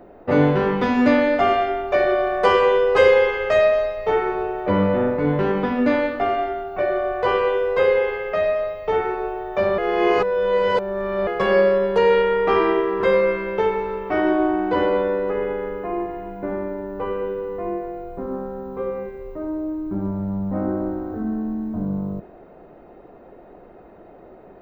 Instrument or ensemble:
solo piano